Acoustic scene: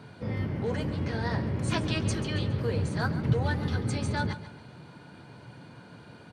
car